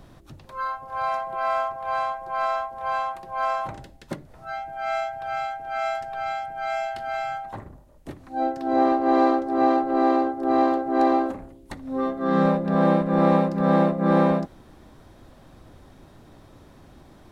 Pump Organ - C Major chords
Recorded using a Zoom H4n and a Yamaha pump organ, I played the C major chords across the keyboard.
organ, c, chords